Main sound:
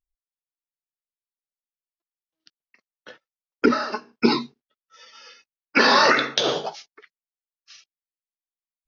cough